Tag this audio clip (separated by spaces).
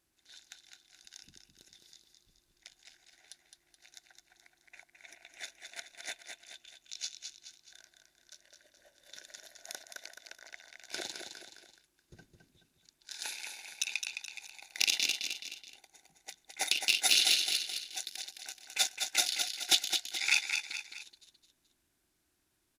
shaking screwbox